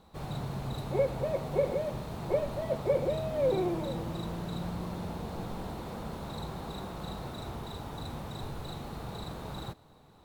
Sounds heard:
cricket, bird, wild animals, animal, insect